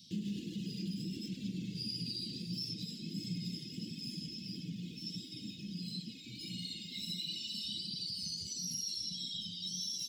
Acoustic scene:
subway station